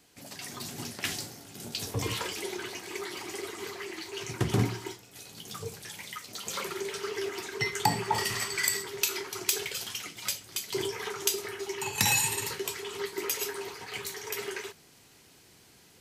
Washing Up
The sounds of someone washing dishes, clanking and clinking cutlery and dishes.